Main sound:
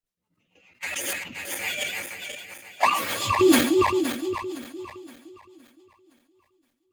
sneeze